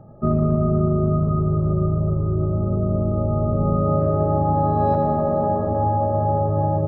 Rhodes, reverb, echo. I tell you all my secrets through sounds.